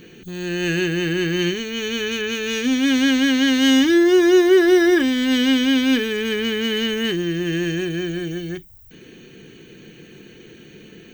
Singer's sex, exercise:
male, arpeggios